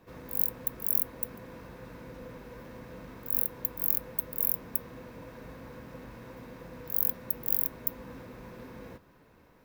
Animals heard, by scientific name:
Barbitistes ocskayi